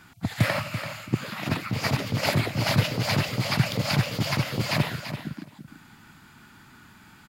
bike pump fast
I attached a Cold Gold contact mic to a small bike pump, then pumped. There is some minimal processing to remove the low frequency content from the movement of the contact mic.
pump, contact, bicycle, scrape, foley, bike, air